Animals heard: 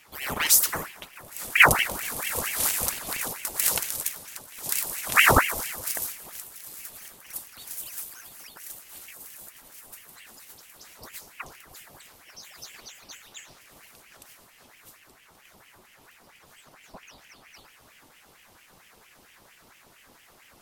Brown Woodland-Warbler